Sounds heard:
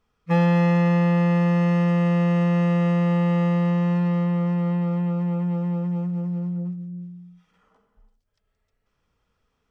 wind instrument and woodwind instrument, musical instrument, music